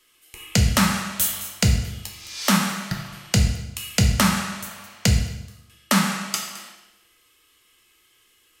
140 dubstep loop 6
Genre: Dubstep drum loop
1, 140, 24, bits, BPM, drum, Dubstep, hard, high, kick, loop, punchy, quality, snare